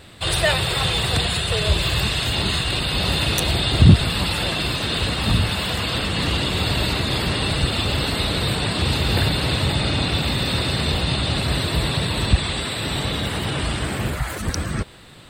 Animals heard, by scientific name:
Henicopsaltria eydouxii